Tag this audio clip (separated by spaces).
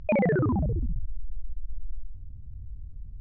death game pixel